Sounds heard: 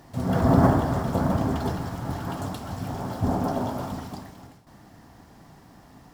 thunder, rain, thunderstorm, water